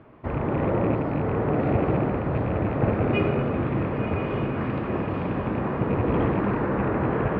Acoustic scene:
street